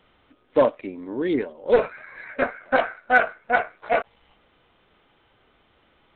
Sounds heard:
male speech and man speaking, speech, human voice